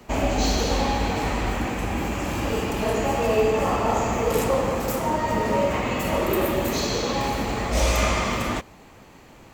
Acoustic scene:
subway station